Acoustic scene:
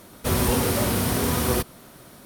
restaurant